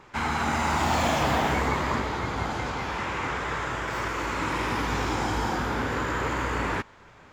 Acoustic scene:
street